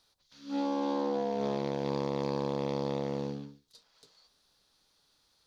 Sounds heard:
wind instrument and woodwind instrument, musical instrument, music